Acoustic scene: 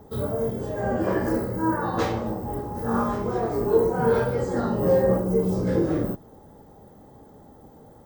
crowded indoor